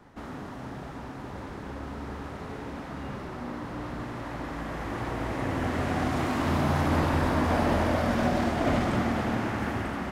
Residential - Traffic - Street - Close Perspective
Ambience, Residential, Street, Traffic